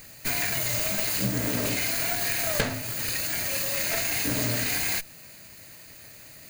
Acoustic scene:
kitchen